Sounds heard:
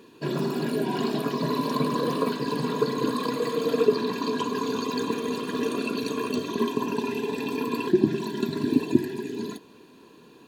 liquid